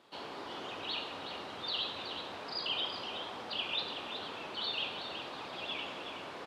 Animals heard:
Dark-eyed Junco, Red-eyed Vireo